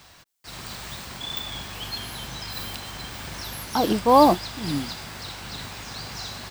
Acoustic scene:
park